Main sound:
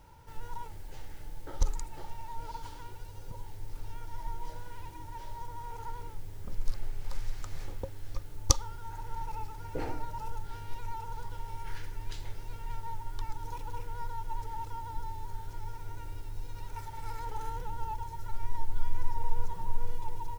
mosquito